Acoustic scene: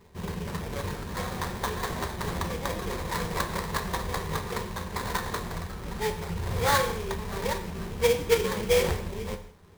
crowded indoor